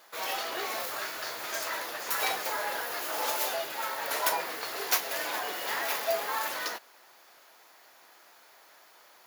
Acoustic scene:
crowded indoor